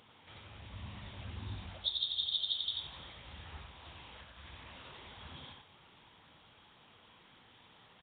Green Space Small Town 03202020
Various birds sounds recorded at a green space in Ferndale, WA USA. Recorded with my cell phone and processed using Audacity. Everyone was home and the birdsong was undisturbed.
Ambient, Bird, Covid, Field-Recording, Green-Space, Quiet